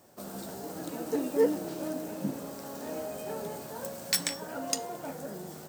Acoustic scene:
restaurant